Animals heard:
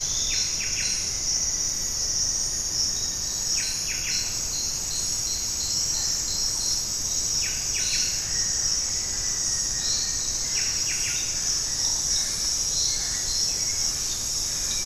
Black-faced Antthrush, Buff-breasted Wren, Hauxwell's Thrush, Rufous-fronted Antthrush